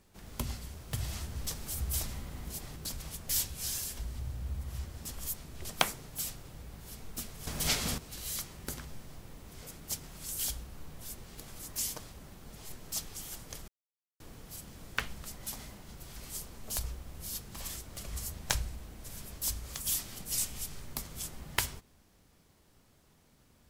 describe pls
ceramic 01b barefeet shuffle tap
Shuffling on ceramic tiles: bare feet. Recorded with a ZOOM H2 in a bathroom of a house, normalized with Audacity.
footsteps, footstep, steps